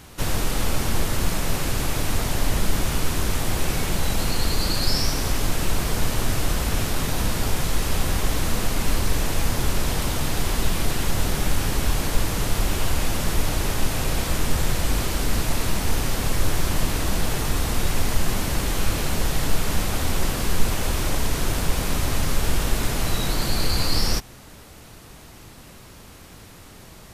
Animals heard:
Black-throated Blue Warbler